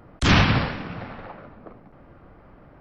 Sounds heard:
explosion